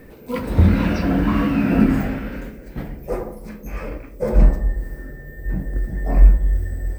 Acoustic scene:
elevator